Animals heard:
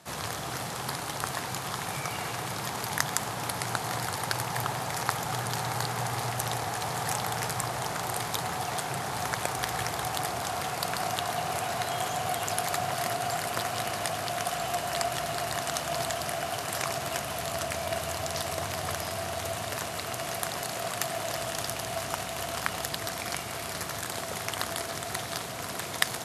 Wood Thrush